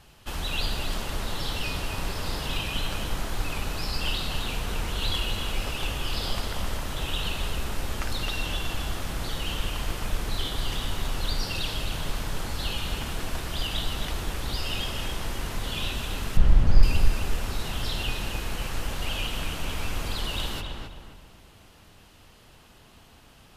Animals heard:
Red-eyed Vireo